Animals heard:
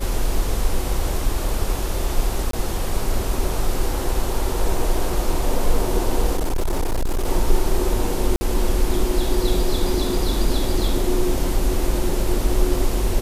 Ovenbird